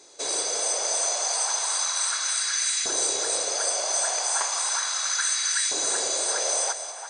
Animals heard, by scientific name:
Leptodactylus notoaktites